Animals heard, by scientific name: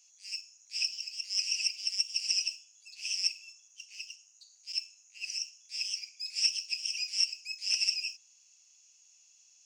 Dendropsophus minutus, Dendropsophus nanus